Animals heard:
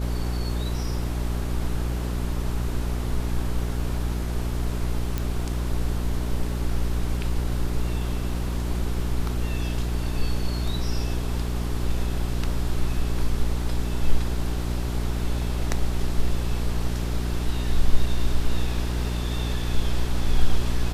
Black-throated Green Warbler, Blue Jay